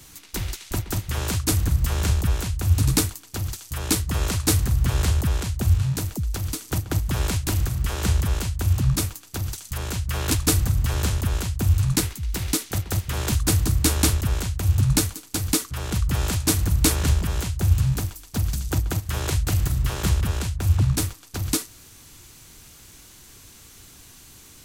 Cloudlab-200t-V1.2 for Reaktor-6 is a software emulation of the Buchla-200-and-200e-modular-system.